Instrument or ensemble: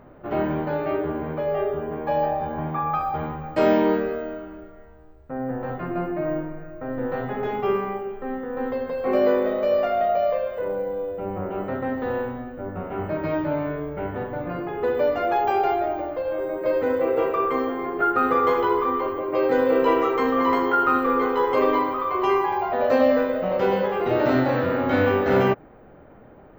solo piano